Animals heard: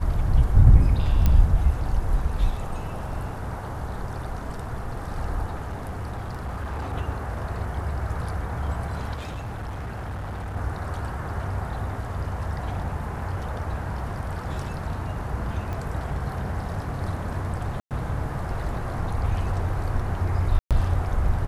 Common Grackle, Red-winged Blackbird